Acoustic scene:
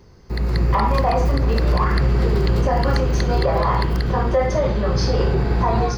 subway